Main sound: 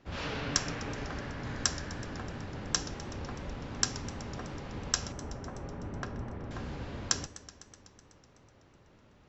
valve